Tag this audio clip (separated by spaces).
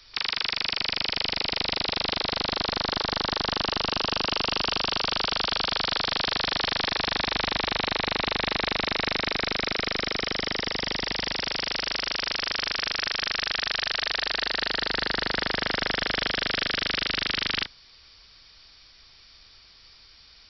radio circuit FM bending media Broadcast lo-fi noise Sound-Effects